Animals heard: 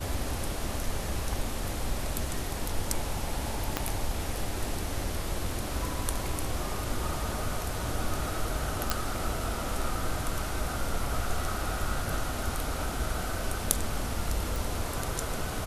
Canada Goose